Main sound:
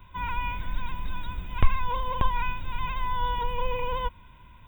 mosquito